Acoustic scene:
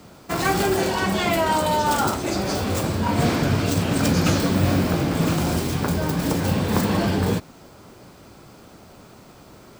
crowded indoor